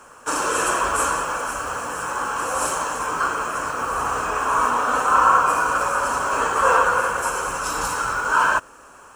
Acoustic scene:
subway station